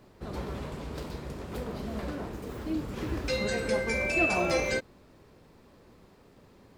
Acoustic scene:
subway station